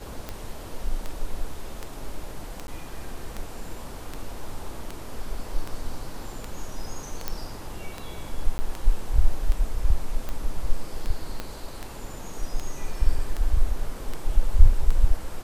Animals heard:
Brown Creeper, Pine Warbler, Wood Thrush